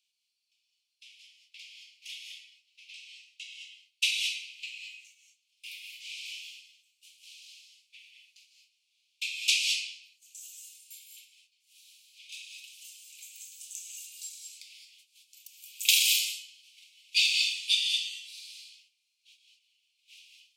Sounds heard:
door open close, footsteps, keychain